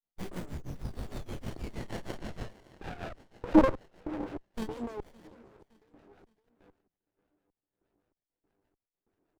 Losing at a game in an arcade. This was created with GarageBand. Created on October 4th.
Thanks!